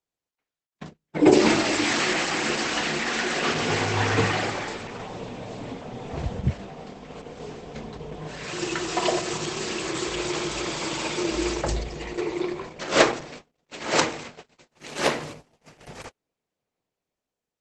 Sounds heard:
footsteps, running water, toilet flushing